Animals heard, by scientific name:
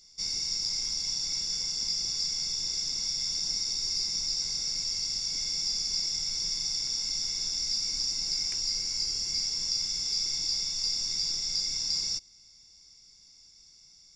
Dendropsophus cruzi